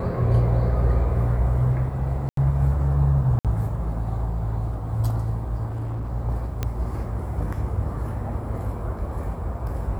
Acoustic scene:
residential area